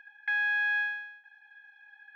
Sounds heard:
piano, keyboard (musical), musical instrument, music